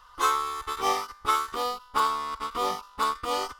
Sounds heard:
harmonica, musical instrument, music